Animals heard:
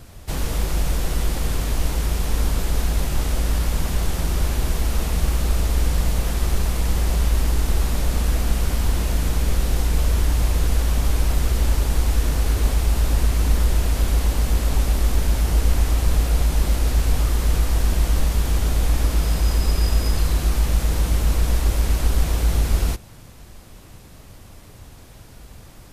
Black-throated Green Warbler